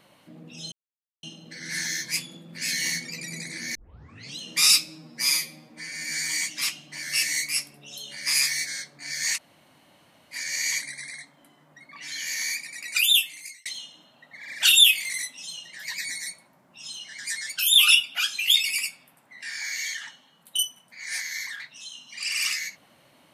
Feeding Frenzy
A couple of Rainbow Lorikeet Parrots chirping happily over food (black sunflower seeds). Neutral Bay, Sydney, New South Wales, Australia, 17/04/2017, 16:57.
Australian, Seeds, Chirping, Lorikeet, Frenzy, Chirp, Parrot, Seed, Sunflower-Seeds, Lorikeets, Winged, Tweet, Parrots, Eating, Rainbow, Birds, Bird, Tweeting, Food, Rainbow-Lorikeet, Australia, Wings